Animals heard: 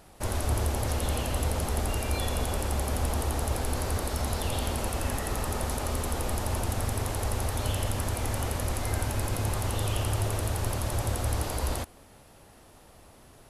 Red-eyed Vireo, Wood Thrush